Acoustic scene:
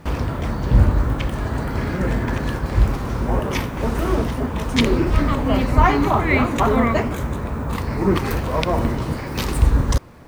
park